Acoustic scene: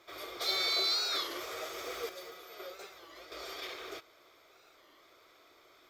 bus